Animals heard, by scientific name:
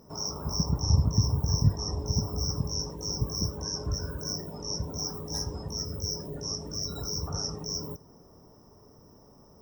Eumodicogryllus bordigalensis